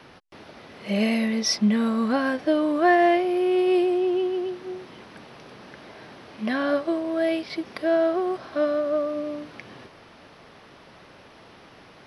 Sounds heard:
female singing, singing, human voice